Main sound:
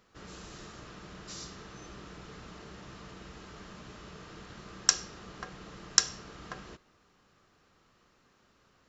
valve